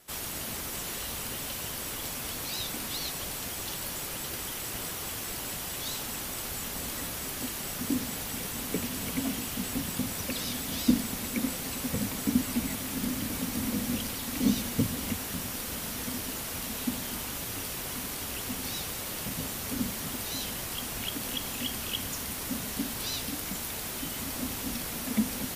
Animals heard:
Eastern Violet-backed Sunbird